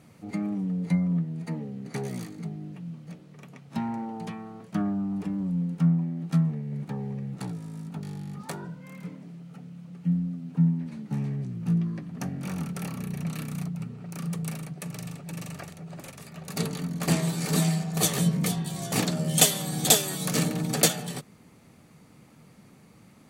guitarra desafinada
A friend of mine was changing his guitar strings so I decided to record it on my iPhone.
out, tone, Guitar, nylon, guitarra, detuning, acoustic, desafinada